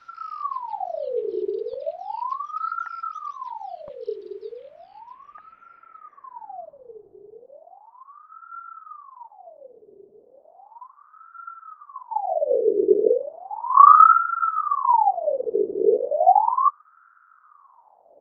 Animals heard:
Eurasian Skylark, Hawaii Amakihi